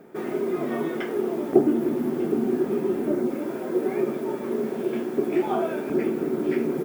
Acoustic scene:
park